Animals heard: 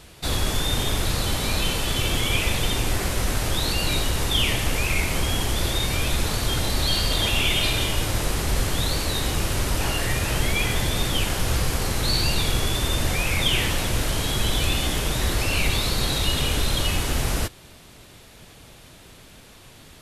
Eastern Wood-Pewee, Great Crested Flycatcher, Veery